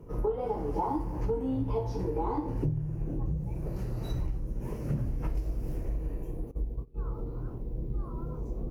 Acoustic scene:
elevator